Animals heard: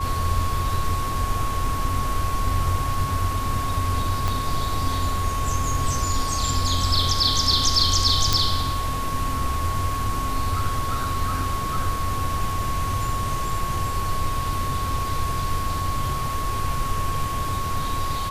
American Crow, Blackburnian Warbler, Ovenbird